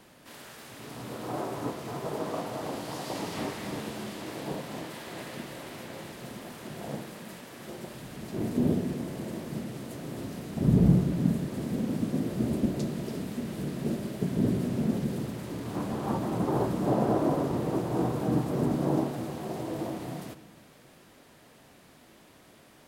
Thunderstorm, heavy rain, city, street, occasional cars passing by
atmos, rain, traffic, city, storm, ambience, thunder, lightning, ambient, street, thunderstorm, weather, field-recording, nature